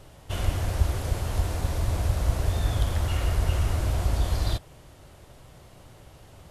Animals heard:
Black-capped Chickadee, Blue Jay, Ovenbird, Red-bellied Woodpecker